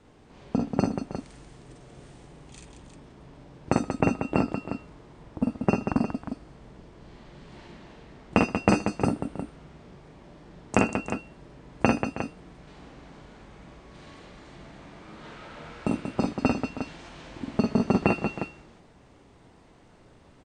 In Matsudo, Japan. A small manhole cover / lid, appeared to be wonky and wiggling when stepped on, causing a short, heavy metallic sound. Around midnight.
Recorded with Zoom H2n in MS-Stereo.